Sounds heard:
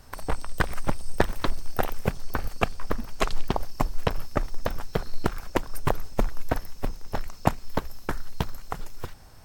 run